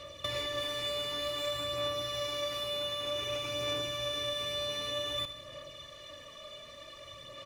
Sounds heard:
bowed string instrument, musical instrument, music